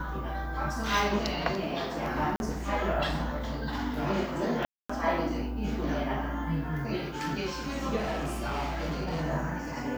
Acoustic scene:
crowded indoor